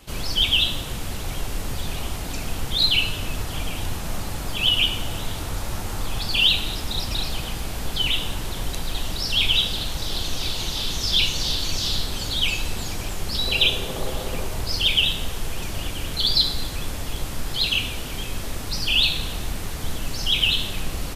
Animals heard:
Black-and-white Warbler, Mourning Warbler, Ovenbird, Red-eyed Vireo